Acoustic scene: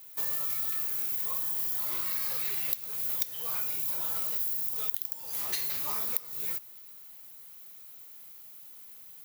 restaurant